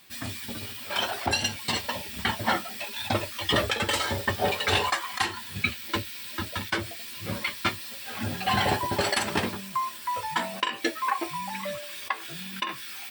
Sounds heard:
cutlery dishes, phone ringing, running water